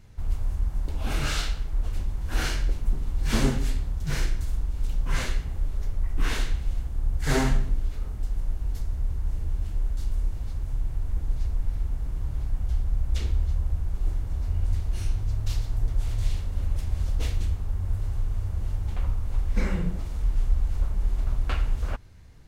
Allen Gardens Old Man Sneeze
allen, gardens, man, old, sneeze, toronto